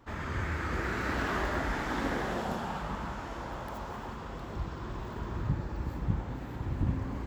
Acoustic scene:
street